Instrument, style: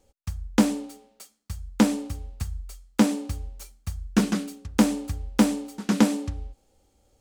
drum kit, rock